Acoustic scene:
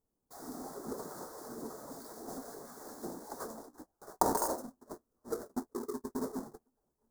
kitchen